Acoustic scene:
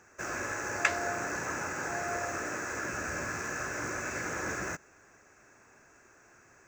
subway